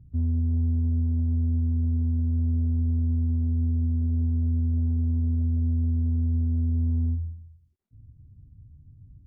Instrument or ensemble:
renaissance organ